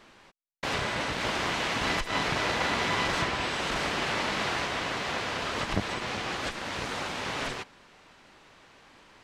FM/AM Radio noise ruido
FM and AM Radio noises recorded directly from a 90s radio. First part is FM and second is AM.
Interface: Tascam US-122
Software: Reaper
fm, noise, noisy, radio, ruido, sintonizando, sintonizar, tuning